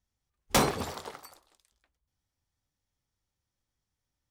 Glass Break 1
A large glass bottle shattering.
burst, shatter, glass